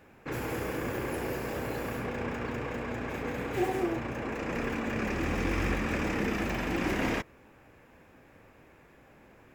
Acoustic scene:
street